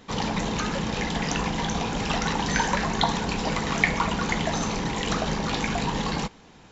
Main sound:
pump